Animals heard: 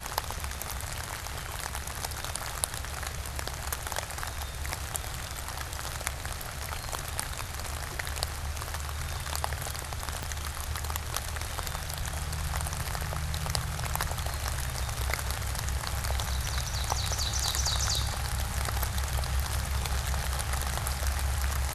Ovenbird